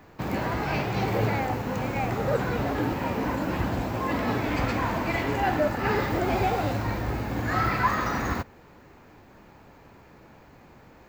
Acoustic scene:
park